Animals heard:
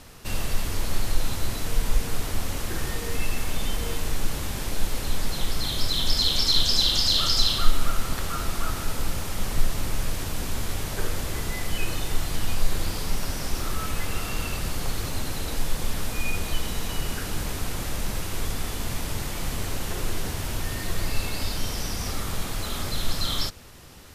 American Crow, Downy Woodpecker, Hermit Thrush, Northern Parula, Ovenbird, Red-winged Blackbird